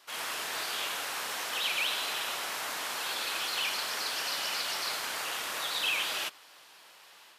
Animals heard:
Ovenbird, Red-eyed Vireo